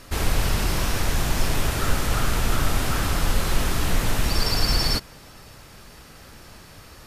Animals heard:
American Crow, Dark-eyed Junco